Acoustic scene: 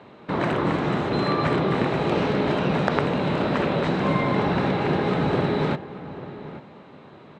subway station